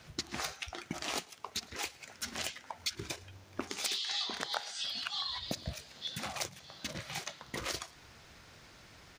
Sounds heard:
footsteps